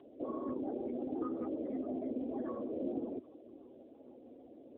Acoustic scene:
residential area